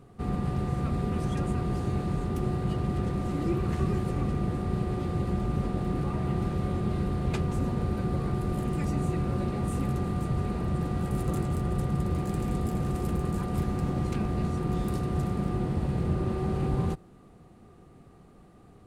Atmosphere in the plane. Flying.
Date: 2016.03.07
Recorder: Tascam DR-40